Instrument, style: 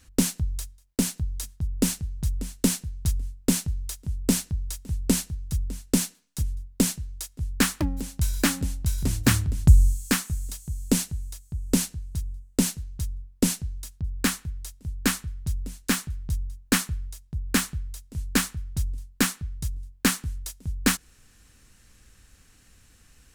drum kit, rock